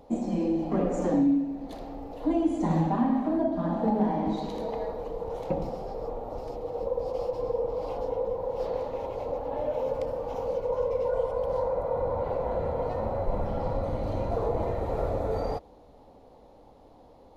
Victoria line announcement Train Approaching to Brixton on my vlog, filmed on a Gopro 4
Announcement, Approaching, Brixton, Line, Platform, S, Subway, Underground, Victoria